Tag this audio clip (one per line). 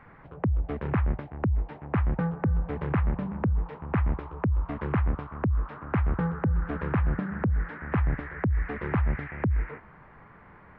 cool
music
beat
disco
retro